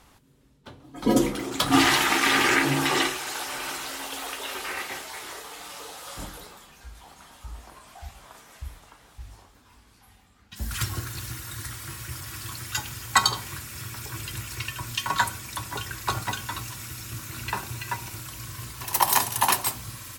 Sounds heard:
cutlery dishes, footsteps, running water, toilet flushing